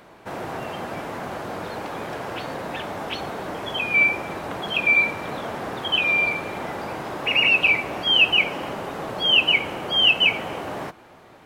Song-Thrush
Song thrush singing on a windy morning.
birds, bird-song, dawn, field-recording, song-thrush